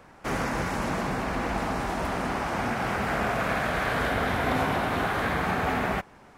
evening street
car traffic on the street, in evening. a little bit of noises of steps under the window.